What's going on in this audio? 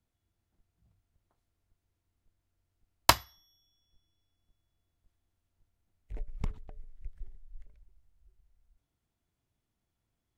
hitting a dinner fork on a counter
clank, dinner, eating, fork, knife, metal, resonant, tuning, utensil